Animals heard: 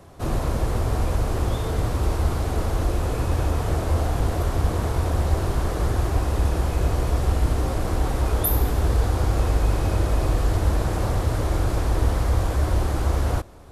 Northern Cardinal, Tufted Titmouse